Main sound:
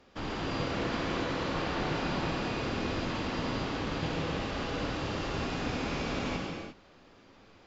slide rail